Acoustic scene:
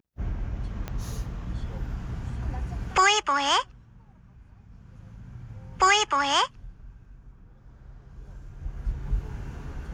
car